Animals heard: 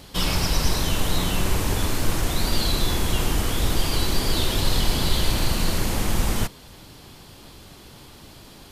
Black-throated Blue Warbler, Eastern Wood pewee, Pine Warbler, Veery